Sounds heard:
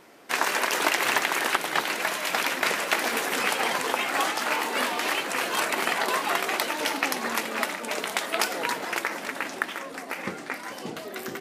applause, cheering, human group actions